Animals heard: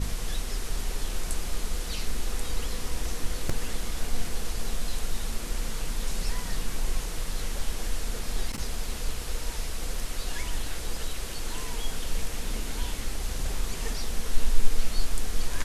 Chinese Hwamei, Hawaii Amakihi